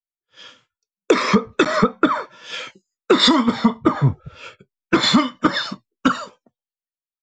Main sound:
cough